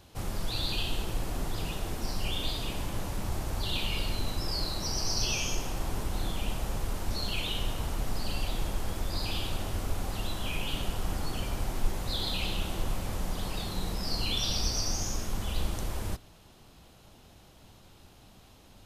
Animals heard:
Black-throated Blue Warbler, Eastern Wood pewee, Red-eyed Vireo